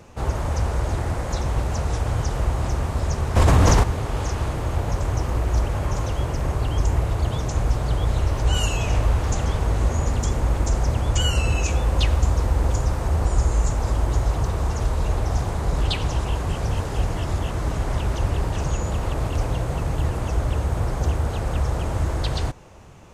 the birds are awake loopable
The rise of bird domination while recording during early morning walk through a nature trail with the Olympus DS-40/Sony Mic.
animal, bird, birdsong, field-recording, song, walking